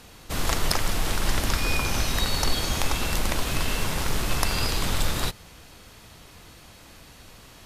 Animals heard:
Black-throated Green Warbler, Eastern Wood pewee, Hermit Thrush, Red-breasted Nuthatch